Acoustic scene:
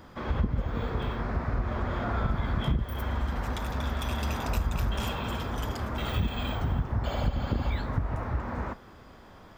residential area